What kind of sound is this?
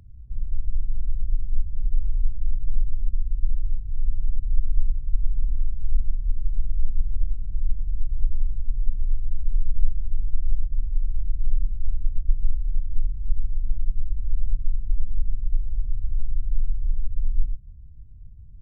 velvet infrared noise
infrared noise - low pass filtered: 18 dB/octave
band-limited, infrared-noise